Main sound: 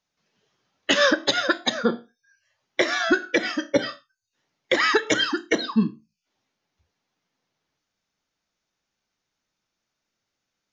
cough